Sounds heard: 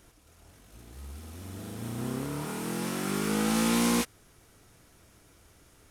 accelerating and revving and vroom, engine